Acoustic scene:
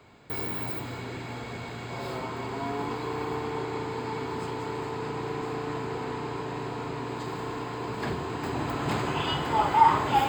subway